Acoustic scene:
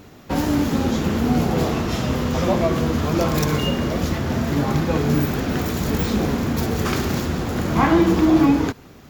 subway station